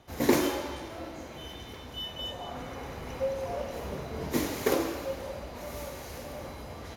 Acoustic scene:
subway station